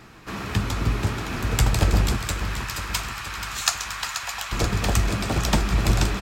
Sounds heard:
keyboard typing